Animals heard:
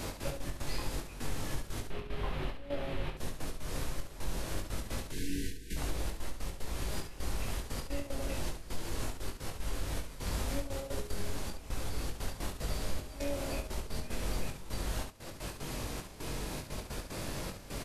unidentified bird